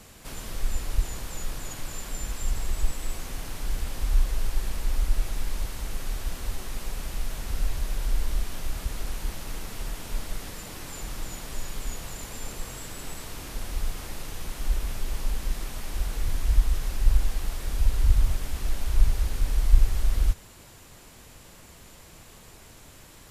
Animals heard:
Golden-crowned Kinglet